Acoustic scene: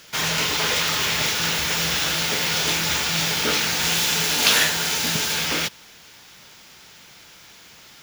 restroom